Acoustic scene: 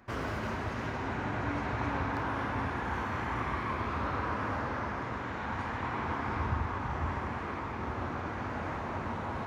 street